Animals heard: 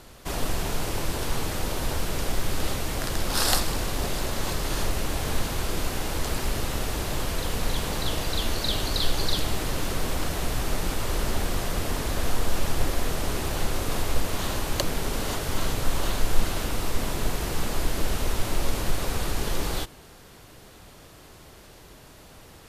Ovenbird